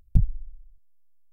AO Subtractor Kickdrum 4 1
Inspired by a discussion on the Ambient Online forum:
Used the Subtractor synth from Reason.
Please refer to the pack description for a full list of the sounds synthesized.
AO_Subtractor_Kickdrum_4_1
Finally, a quite complex patch using the same sine osc, this time with a triangle osc mixed in tuned 5 semitones lower than the sine osc and mixed in 69% sine +41% triangle. Amp env Decay 54.
The noise osc is also used, Decay 42, Colour 95, Level 60.
And a Low-pass filter Freq 29, Res 0 with keyboard tracking and env amout set to max. Filter env Decay 28.
This sounds certainly different (but not necessarily better) than the simpler patches. Also note that use of the filter + filter envelope messes with the lenght of the sound, so you may need to increase the Amp env decay or the sound might become too short.
bassdrum, kickdrum, Subtractor